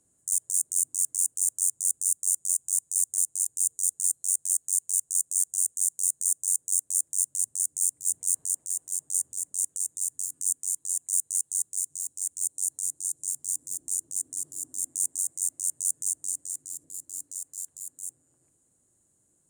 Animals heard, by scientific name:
Diceroprocta texana